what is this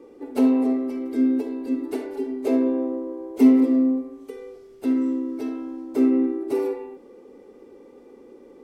Amateur Ukulele Music Loop
I once played an uke
It sounded okay
I just had to look
At the chords on a page.
This is a calm background melody performed on a ukulele, cut to a seamless loop.
background-music, cheerful, cute, easy, gapless, happy, instrument, listening, loop, music, seamless, simple, small, tiny, uke, ukulele